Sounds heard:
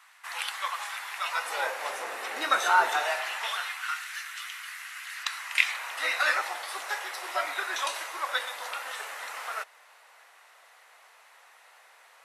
conversation, speech, human voice